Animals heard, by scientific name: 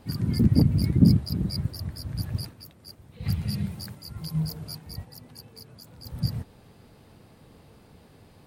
Gryllus lineaticeps